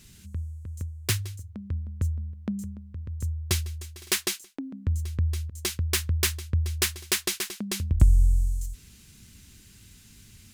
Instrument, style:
drum kit, hiphop